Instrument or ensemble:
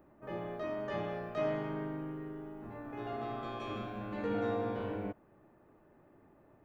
solo piano